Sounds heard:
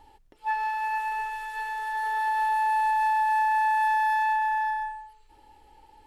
wind instrument and woodwind instrument, musical instrument, music